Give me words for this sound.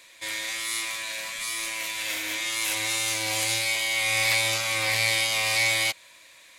Electric razor <CsG>
Recorded using Zoom H2n. The rare occasion I am shaving my face.